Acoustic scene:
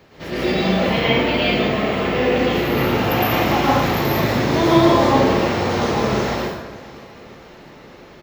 cafe